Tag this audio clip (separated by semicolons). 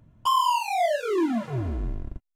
falling; game; movie; film; animation; fall; video